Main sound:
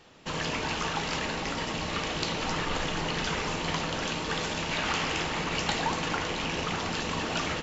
pump